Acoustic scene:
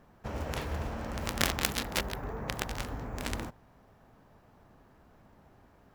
residential area